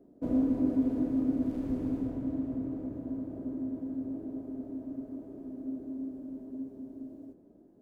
LAYERS 001 - Alien Artillery - B3
LAYERS 001 - Alien Artillery is an extensive multisample package containing 73 samples covering C0 till C6. The key name is included in the sample name. The sound of Alien Artillery is like an organic alien outer space soundscape. It was created using Kontakt 3 within Cubase.
artificial, space, drone, soundscape, pad, multisample